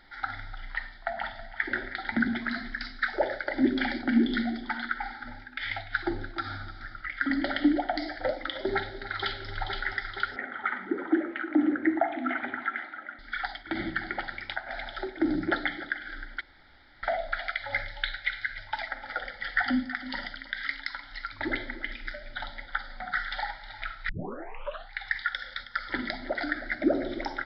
Creepy Hellish Bubbling
Hellish noise of boiling liquid artwork.
hell, eerie, bubbles, boiling, creepy, horror, noise, liquid